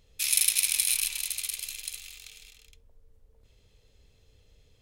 Little spring toy car 1
I took my little boy's toy car to the studio. So useful.
toy, wheel, car, spring, plastic